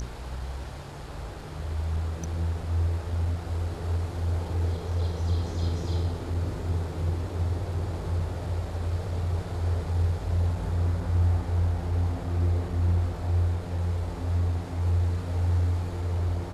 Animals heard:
Ovenbird